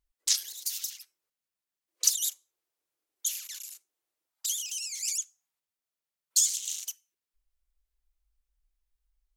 Spider Foley 01
Foley sounds made with mouth. This was intended to be spider noises for a video game, but some of them can also sound like a rat.
CAD E100S > Marantz PMD661
screech, rpg, game-foley, animal, spider, rat, bat